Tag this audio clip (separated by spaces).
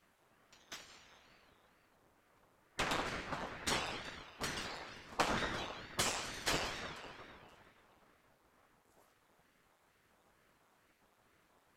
courtyard hall far echo glass zoom-h2 distant